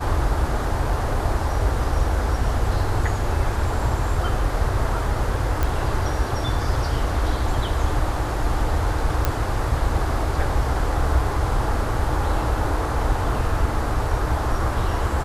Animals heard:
American Crow, Song Sparrow